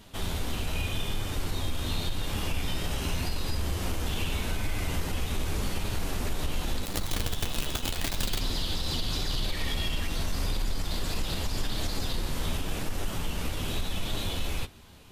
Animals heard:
Black-throated Green Warbler, Eastern Wood pewee, Ovenbird, Red-eyed Vireo, Veery, Wood Thrush